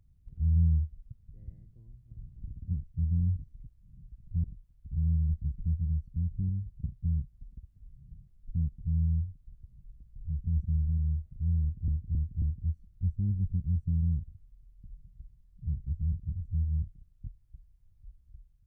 A fainted recording of an hearbeat using a DIY piezzo mic.